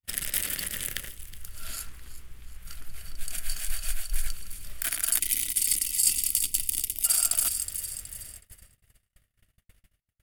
Miked at 3-4" distance.
Seeds poured into metal and glass receptacles.